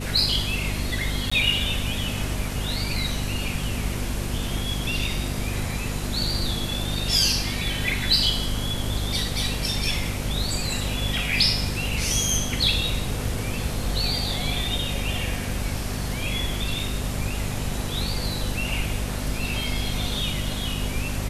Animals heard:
Eastern Wood-Pewee, Gray Catbird, Great Crested Flycatcher, Veery